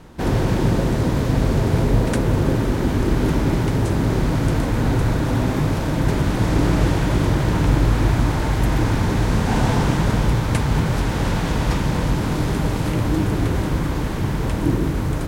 City garden in the rain
Sunday morning in the garden. The rain comes and goes, you can hear different birds, traffic passing and a plane flies over.
Olympus LS-5, internal mics, deadcat
aeroplane, ambience, birds, city, field-recording, garden, plane, rain, traffic